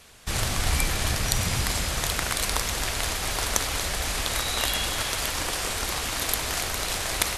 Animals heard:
Wood Thrush